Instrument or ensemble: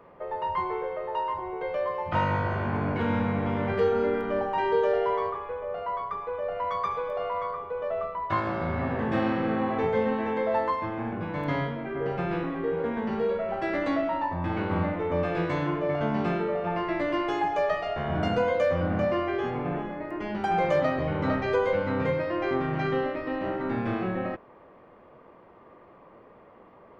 solo piano